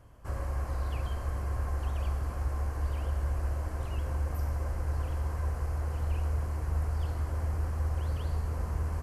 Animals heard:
Red-eyed Vireo